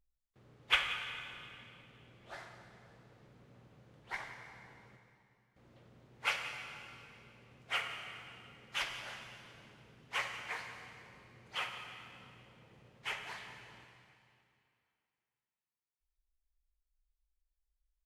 thin reeds of bamboo, swished to make sound of punch before landing, sword swing etc.
Recorded with a Zoom H24n.
bamboo, before, punch, slice, strike, swing, swish, swoosh, sword, sword-slash, woosh